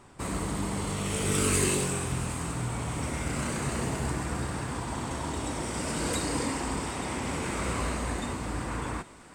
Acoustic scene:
street